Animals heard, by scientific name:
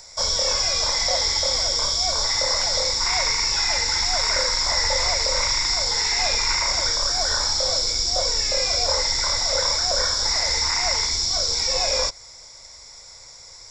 Boana albopunctata, Boana lundii, Physalaemus cuvieri, Physalaemus marmoratus